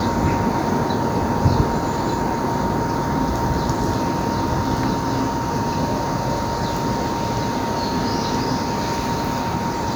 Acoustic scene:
park